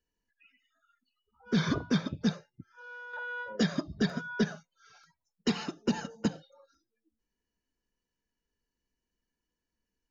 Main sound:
cough